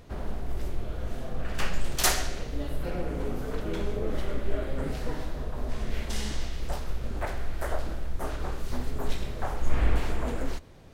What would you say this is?
door opening and closing in a reverberant hall, with soft talk and voices. Recorded at the entrance of the Picasso Museum (Malaga, S Spain) during the exhibition entitled 'El Factor Grotesco'. OKM mics into PCM-M10 recorder